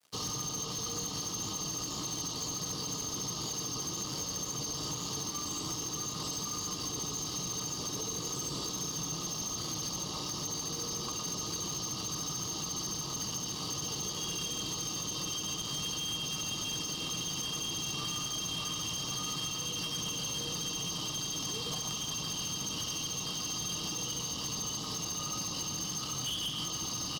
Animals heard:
Amazonian Motmot, Black-faced Antthrush, Blue-gray Saltator, Buff-throated Woodcreeper, Cinereous Tinamou, Gray-fronted Dove, Undulated Tinamou